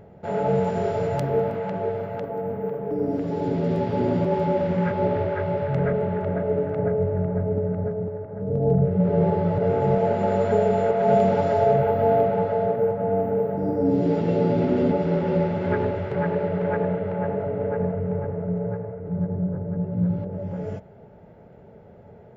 I have recently built a granular sampler in PureData and have been using various samples in it and creating cool patches with it. this is one of the more technical patches.